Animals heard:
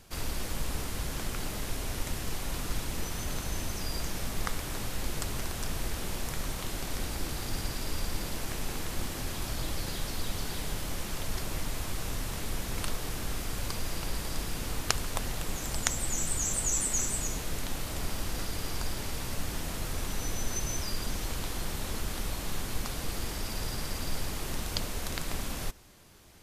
Black-and-white Warbler, Black-throated Green Warbler, Dark-eyed Junco, Ovenbird